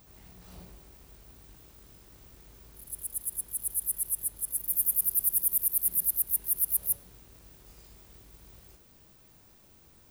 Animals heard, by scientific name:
Pholidoptera frivaldszkyi